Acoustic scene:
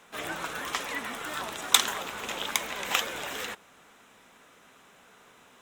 park